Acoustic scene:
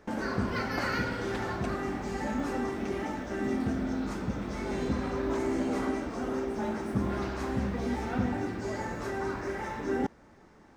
cafe